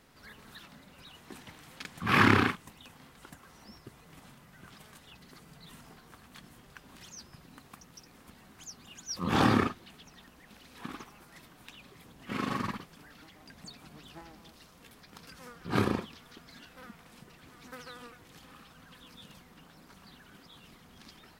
20060419.horse.snort
diverse sounds made by a horse while foraging, including several snorts. Birds in BG /sonidos varios hechos por un caballo mientras come, incluyendo varios resoplidos